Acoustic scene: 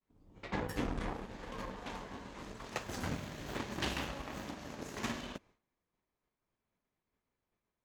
elevator